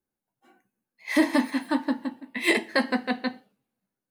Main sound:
laughter